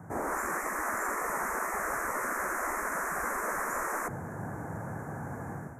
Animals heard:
American Crow, Black-capped Chickadee